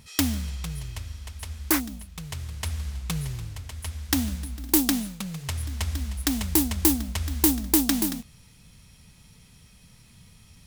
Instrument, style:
drum kit, hiphop